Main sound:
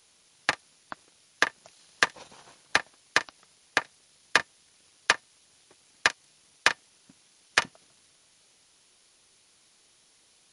drip